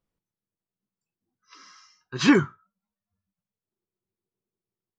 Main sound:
sneeze